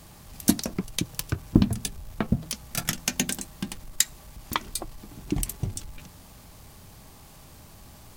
Papel de aluminio arrugado 01
Moving a wrinkled sheet of aluminium paper. // Moviendo una hoja de papel de aluminio arrugado.
aluminium, metalic, aluminium-film, noise